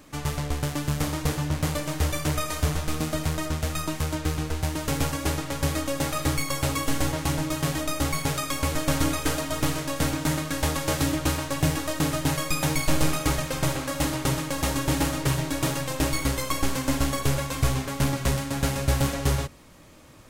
Music was created for the scifi genre, mainly cyberpunk or similar sounds to the movie TRON.
cyberpunk, futuristic, scifi